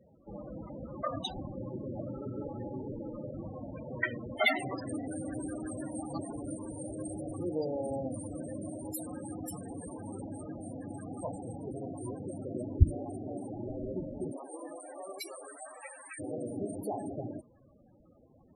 film projector 02
cinecitt, film